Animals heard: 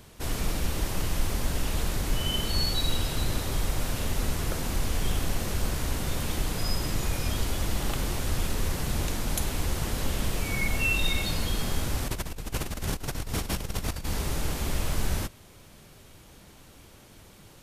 Black-throated Green Warbler, Hermit Thrush